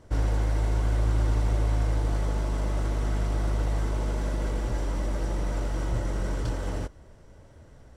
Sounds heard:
idling, engine